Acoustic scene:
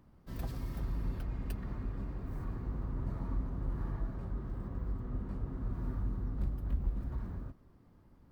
car